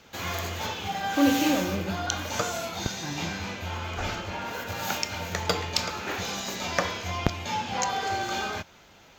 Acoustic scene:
restaurant